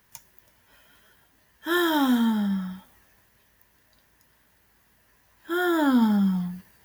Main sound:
sigh